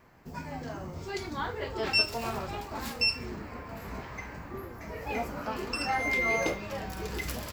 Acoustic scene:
crowded indoor